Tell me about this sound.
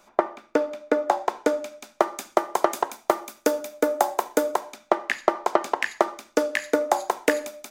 Drum n Bass Hi-Hat Conga Loop
Hi-hats and Conga's looping for your drum n bass. Made in Reason.
amen, bongo, congas, drum, drum-n-bass, jungle